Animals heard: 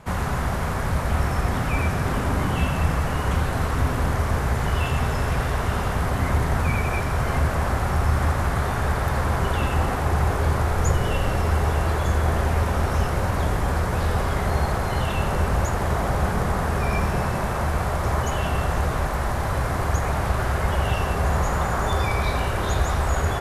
Baltimore Oriole, Northern Cardinal, Song Sparrow